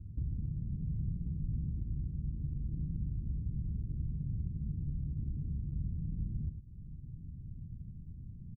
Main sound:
fan